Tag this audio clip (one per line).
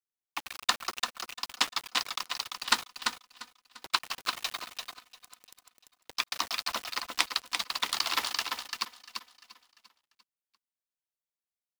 write
PC
keyboard
keystroke
typing